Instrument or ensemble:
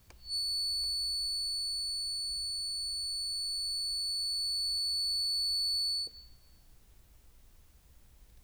accordion